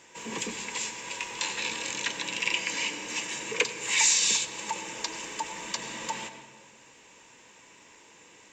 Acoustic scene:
car